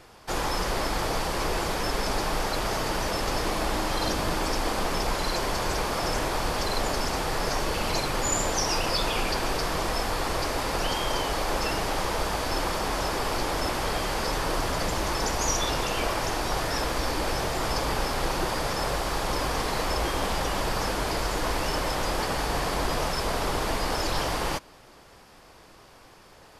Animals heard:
Buff-throated Saltator